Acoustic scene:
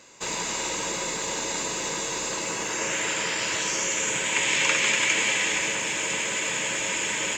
car